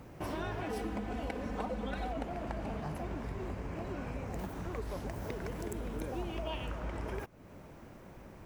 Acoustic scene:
street